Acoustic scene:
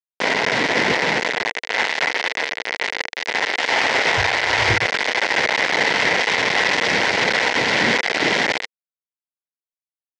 street